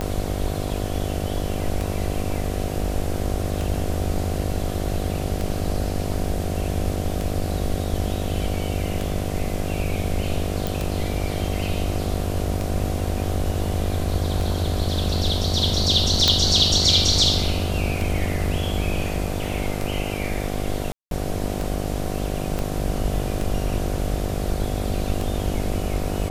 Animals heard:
Ovenbird, Rose-breasted Grosbeak, Veery, Wood Thrush